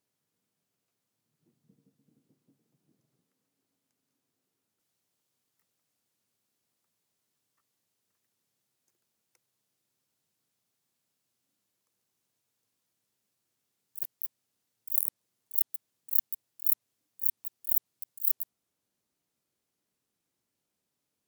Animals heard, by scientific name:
Metrioptera buyssoni